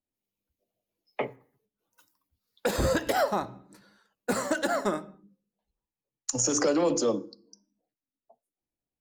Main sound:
cough